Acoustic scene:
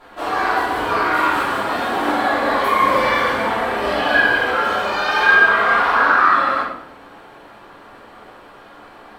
crowded indoor